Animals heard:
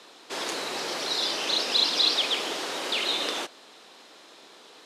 Black-throated Blue Warbler, Mourning Warbler, Red-eyed Vireo